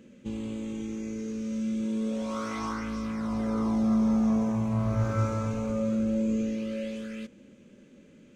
Flanged loop effect for a high voltage device of unknown origin. Meant to be layered with sparks, sizzles, the bluuue light, etc.
Vibrotron_1 is what the machine sounds like on standby. Do not get too close.
Vibrotron_2 is what the machine sounds like after you get too close.
flange, high-voltage, machine, alien, electricity, sci-fi, power-station